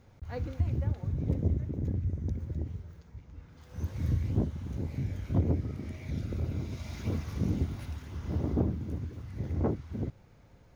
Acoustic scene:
residential area